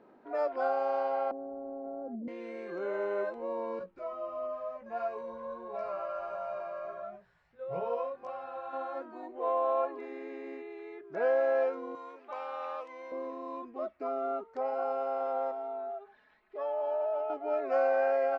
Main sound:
singing